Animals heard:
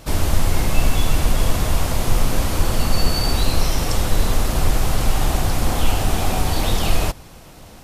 Black-throated Green Warbler, Hermit Thrush, Scarlet Tanager